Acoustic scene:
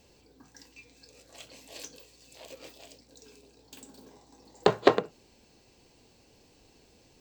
kitchen